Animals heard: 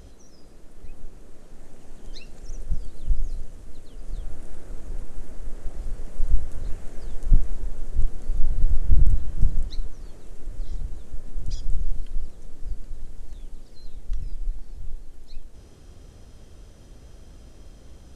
Hawaii Amakihi